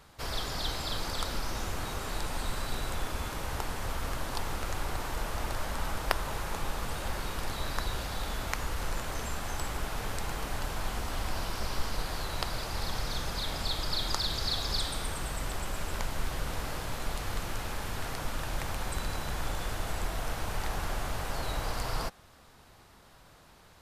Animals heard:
Black-capped Chickadee, Black-throated Blue Warbler, Blackburnian Warbler, Eastern Chipmunk, Ovenbird, Pine Warbler